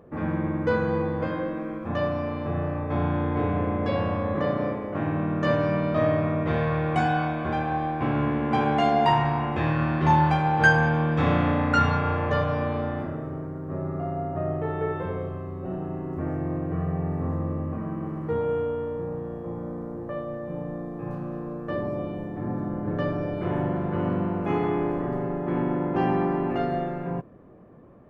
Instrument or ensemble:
solo piano